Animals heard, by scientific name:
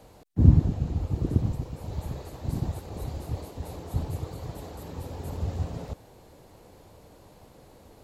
Yoyetta celis